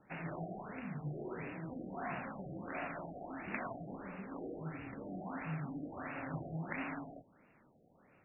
Binaural field-recording of Els Segadors, the National Anthem of Catalonia, sung at "V" rally in Barcelona, on September 11th, 2014. It's followed by people shouting "I-Inde-Independència" (freedom).
freedom, ambience, okm-II, zoom, binaural